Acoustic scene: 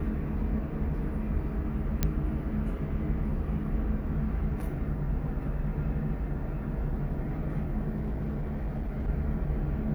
elevator